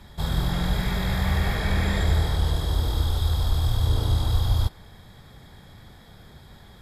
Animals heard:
Cedar Waxwing